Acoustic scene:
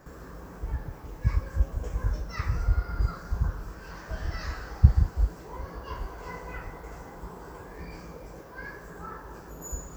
residential area